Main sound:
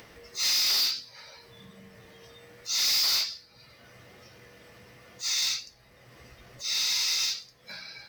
sniff